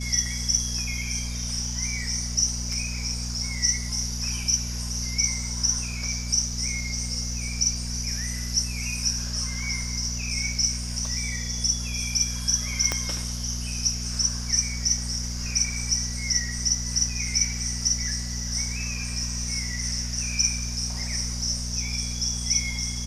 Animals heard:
Amazonian Grosbeak, Black-faced Antthrush, Hauxwell's Thrush, Mealy Parrot, Solitary Black Cacique, unidentified bird